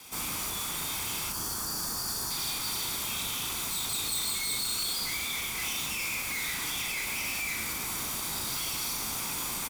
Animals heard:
Black-and-white Warbler, Black-throated Blue Warbler, Ovenbird, Red-eyed Vireo, Rose-breasted Grosbeak, Wood Thrush, Yellow-rumped Warbler